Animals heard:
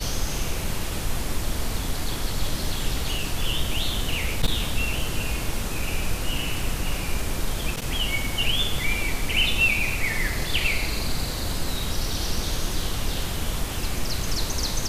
American Robin, Black-throated Blue Warbler, Ovenbird, Pine Warbler, Rose-breasted Grosbeak, Scarlet Tanager